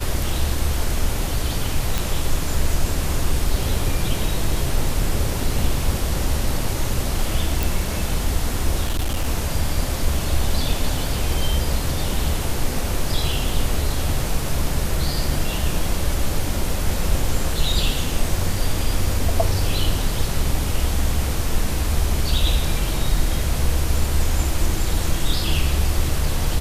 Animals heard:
Blackburnian Warbler, Hermit Thrush, Red-eyed Vireo